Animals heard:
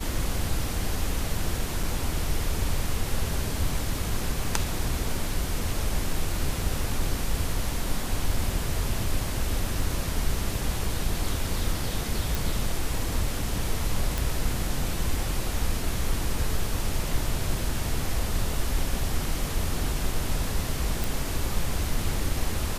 Ovenbird